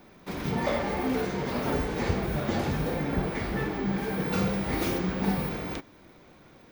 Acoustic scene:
cafe